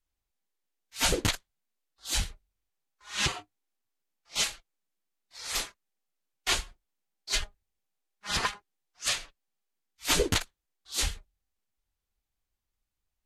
blowgun - pipeblow - dart shotting
Loopable sounds of a blowgun made by me.
blowgun, darts, impact, shot, tube